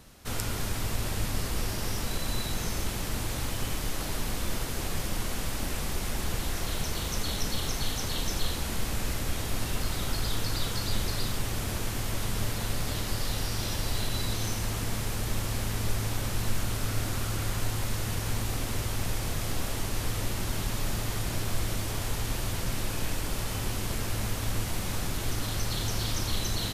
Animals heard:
American Crow, Black-throated Green Warbler, Hermit Thrush, Ovenbird